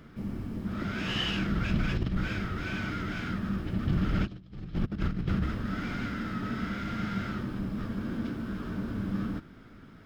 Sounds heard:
wind